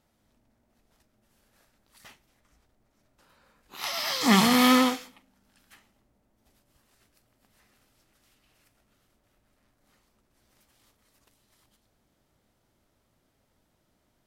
Nose Blowing
Blowing my nose.
Recorded with Zoom H2. Edited with Audacity.
depressed, handkerchief, mucus, nasal, sad, snot, virus